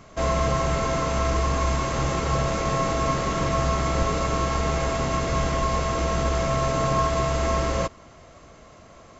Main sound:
fan